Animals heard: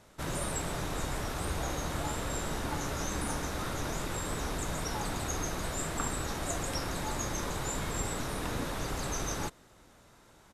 Steely-vented Hummingbird